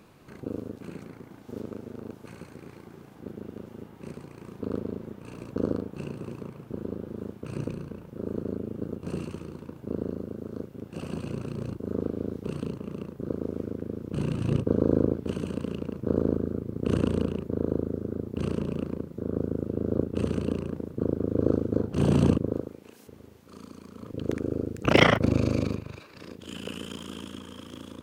my cat purring
field-recording, purring, cat